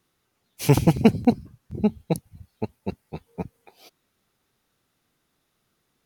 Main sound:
laughter